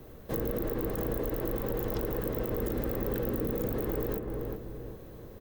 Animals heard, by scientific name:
Vichetia oblongicollis